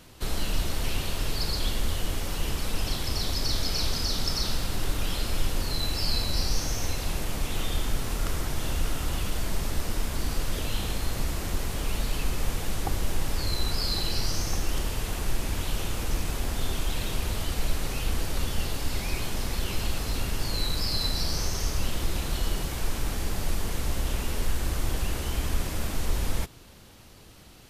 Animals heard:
Black-throated Blue Warbler, Eastern Wood pewee, Ovenbird, Scarlet Tanager